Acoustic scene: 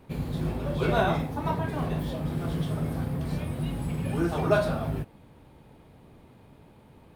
restaurant